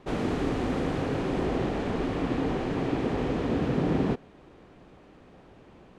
traffic-train
A car is turning on the corner and then a train comes really close.
Buchheim, cars, train